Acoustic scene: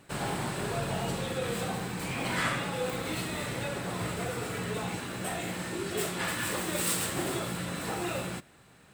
restaurant